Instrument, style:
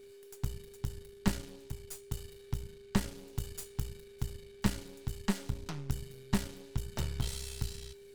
drum kit, pop